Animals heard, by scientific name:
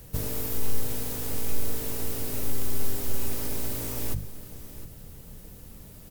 Poecilimon lodosi